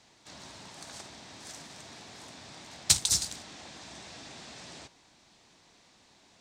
Pine cones dropping and landing on a bed of pine needles. This recording was made on a windy day, so there is some background "whooshing" wind; all in all, I think these pine cones softly landing on the needles can be put to good use.
Recording made with my Zoom H4N recorder, with a Rode NTG-2 shotgun microphone. For this recording I literally wanted to get as close as I could, so I placed the shotgun microphone on the ground and carefully let the pine cones fall as close to the microphone as possible, but without hitting it. *Not easy to do. I did edit out some of the direct hits!
Enjoy, and if you ever get the chance to spend a warm afternoon in the peace of a thick stand of pines, you should.